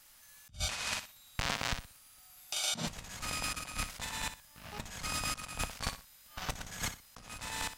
Circuit bent drum sounds
Circuit bent Casio MT-260 with added patchbay producing unusual drum patterns and glitches.
distorted, bent, glitch, circuitry, casio, synth, panning, right, electronic, hard, drums, circuit, left, noise